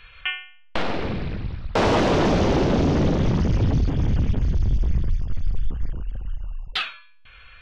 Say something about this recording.
Metal Cling Clang Bang
Sounds I made with PSIndustrializer.
You can get the source files here.
kling, bam, zang, clong, klang, dang, clang, bing, bong, dong, cling, metal, zong, bang, iron, ding, boom, zing, klimpern